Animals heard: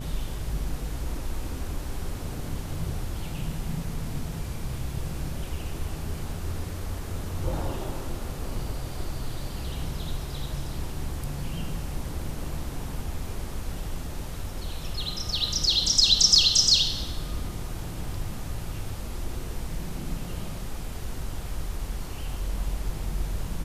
Ovenbird, Pine Warbler, Red-eyed Vireo